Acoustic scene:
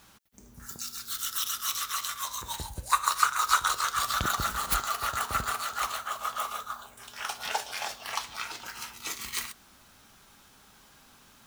restroom